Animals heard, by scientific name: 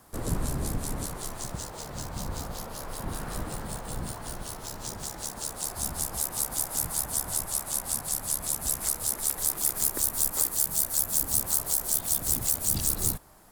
Chorthippus vagans